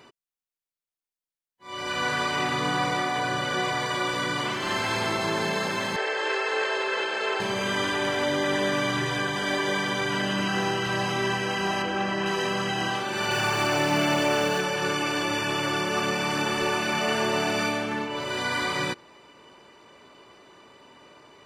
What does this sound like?
An emotional, dramatic burst of movie theme sound.
climax, music, movie, instrumental, orchestral, grand, chord-progression, emotive, ending, ambient, loop, strings, atmosphere, emotional, background, cinematic